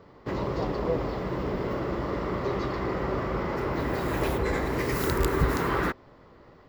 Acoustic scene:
residential area